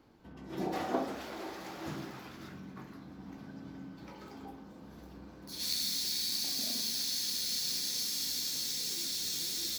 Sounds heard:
running water, toilet flushing